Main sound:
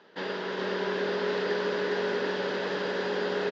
pump